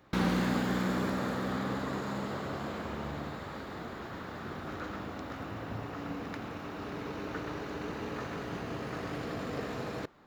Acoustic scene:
street